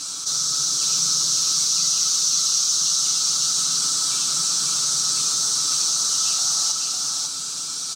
Cicadas at Clear Creek 2016-06-01 5:55 p.m.
2016-06-01
Clear Creek Metro Park
Rockbridge, Ohio
In late spring 2016, seventeen-year cicadas emerged in a section of the United States that includes eastern Ohio. The cicadas crawl out of the ground, shed their skins, and climb up into the trees. One cicada makes a loud and distinctive sound, but a whole group of them creates a dull roar.
This recording was made on the Cemetery Ridge trail at Clear Creek Metro Park in Rockbridge, Ohio. The audio includes both the distant roar of the cicadas and a close group in a nearby tree.
Sound recorded using the built-in mic on an iPhone 5.
17-year, Brood-V, cicada, cicadas, Clear-Creek, Clear-Creek-Metro-Park, Hocking-County, Hocking-Hills, magicicada, Ohio, Rockbridge-Ohio, song